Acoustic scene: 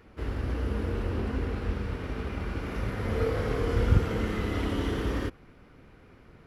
street